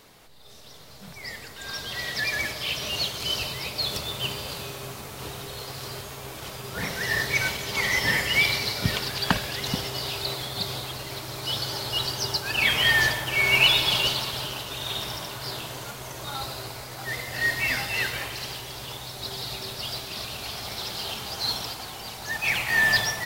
Early summer, czech wood outside the camp, early morning ambiance
Early summer, czech wood outside the camp, early evening ambiance
ambiance, birds, czech, early, forest, nature, summer, wood